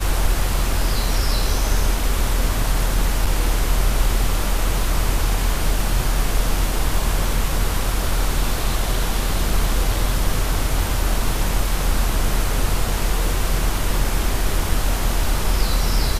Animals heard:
Black-throated Blue Warbler, Ovenbird